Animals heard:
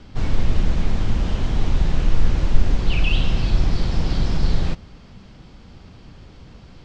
Ovenbird, Red-eyed Vireo